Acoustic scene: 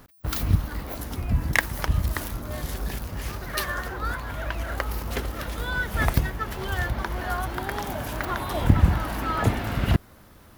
residential area